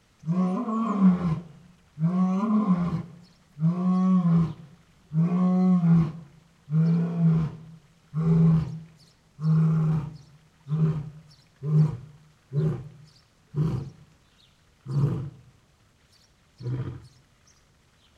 Lion roaring
You hear a lion, raven and some water.
bellow, cat, field-recording, lion, lions, roar